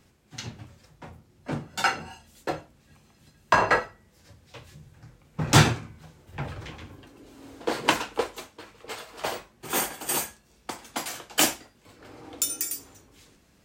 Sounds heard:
cutlery dishes, wardrobe drawer open close